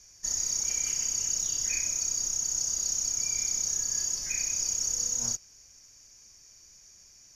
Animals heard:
Black-faced Antthrush, Buff-breasted Wren, Cinereous Tinamou, Gray-fronted Dove, Spot-winged Antshrike